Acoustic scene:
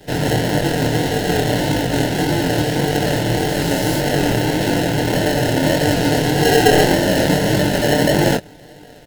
subway station